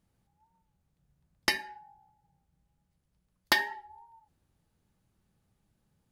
Hitting water-filled metal lid (cooking top)
By accident I hit the lid of a cooking pot while washing-up the dishes. I held it upside down and the water moved as my hands did. It caused nice pitch-shifting effects. Could be great for sound design works.